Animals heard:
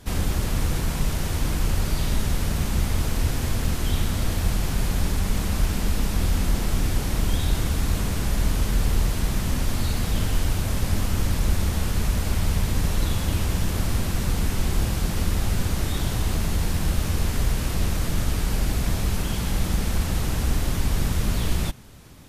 Blue-headed Vireo